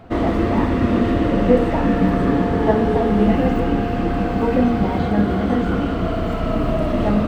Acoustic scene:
subway